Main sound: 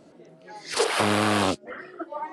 sniff